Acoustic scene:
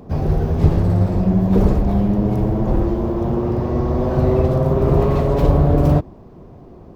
bus